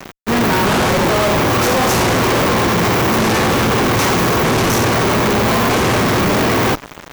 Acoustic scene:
cafe